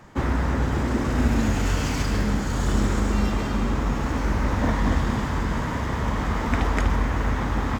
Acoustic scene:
street